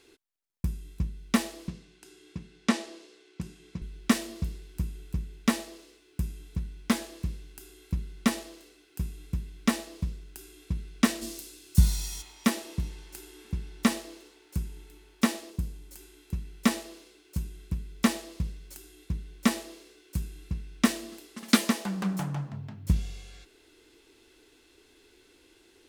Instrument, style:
drum kit, rock